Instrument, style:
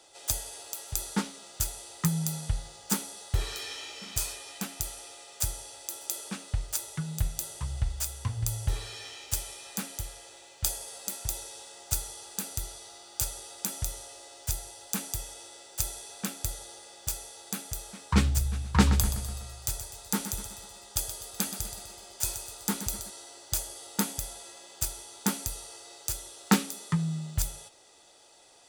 drum kit, jazz